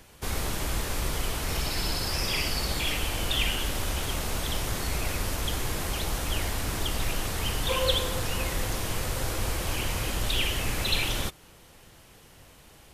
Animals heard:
Orange-crowned Warbler, Western Tanager